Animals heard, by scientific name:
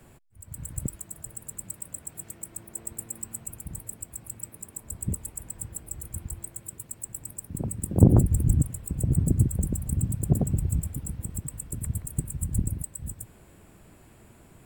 Decticus albifrons